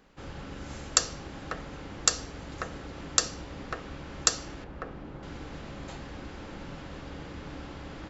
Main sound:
valve